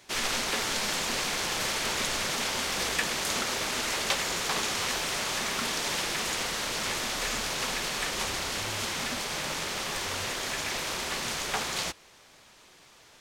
starts with soft raining, rain gets stronger, at the end a deep thunder far away. Recording with high quality stereo condenser mircophone.